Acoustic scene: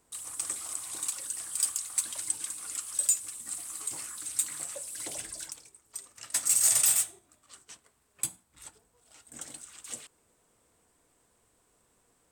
kitchen